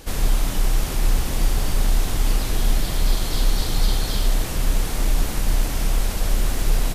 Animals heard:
Black-throated Green Warbler, Ovenbird